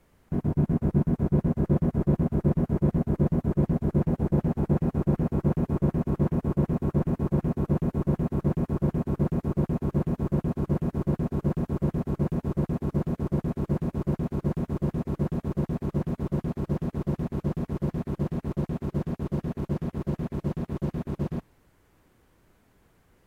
This was recorded by plugging in a smartphone through aux cord into my microKORG. The the audio source is then manipulated by the synthesizer and creates something entirely new and then outputs that sound directly into a Sony ICD-UX560F recorder.